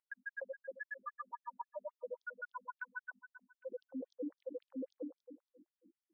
GLISIC Marijana 2020 2021 telephone
At the beginning, I added short tones with frequencies ranging from 300 hz to 1700 hz to make the sounds of the composition of a number then
I added 4 frequencies starting from the highest with 523,26 hz and 496,69 hz to the lowest with 294,33 hz and 261,63 hz that I copied and pasted 4 times. At each first frequency I added reverb and at the last one I added echo to give the impression of a telephone ringtone
I added a closing fondue.
call, composing, number, phone, ring, telephone, tone